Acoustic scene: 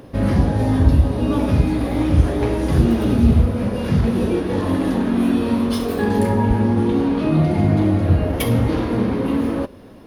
crowded indoor